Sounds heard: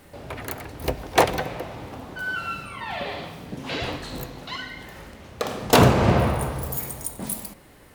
slam, door, domestic sounds and home sounds